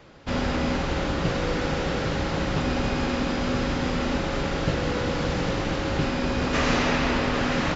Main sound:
slide rail